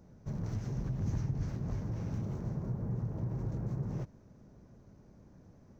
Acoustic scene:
car